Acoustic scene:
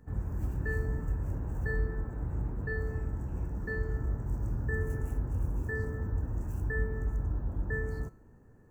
car